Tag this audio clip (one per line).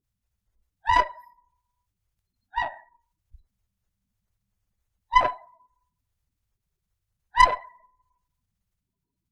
dog
animal
cute
bark